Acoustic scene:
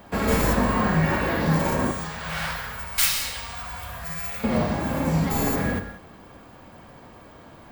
cafe